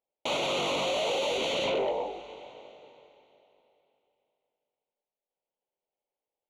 A hard but short kick processed with Slayer2's effects.
hardcore, distortion